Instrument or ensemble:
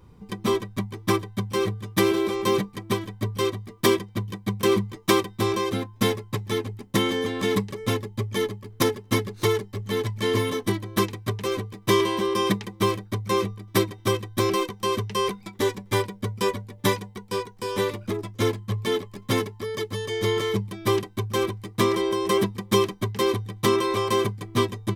acoustic guitar